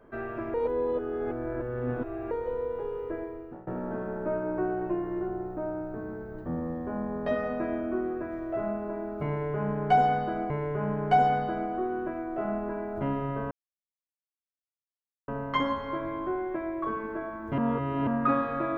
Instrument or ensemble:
solo piano